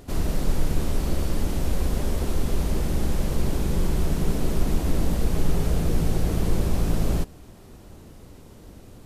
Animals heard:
Black-throated Green Warbler